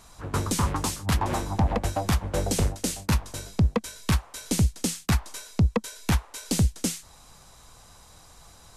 This is background music made by Gumpy!
You can use this in your YT-videos.
OUR CHANNEL: ProAnanas
PROGRAMS USED: Cubase.